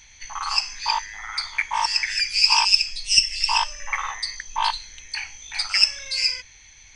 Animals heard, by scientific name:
Dendropsophus minutus, Dendropsophus nanus, Phyllomedusa sauvagii, Physalaemus albonotatus, Pithecopus azureus, Scinax fuscovarius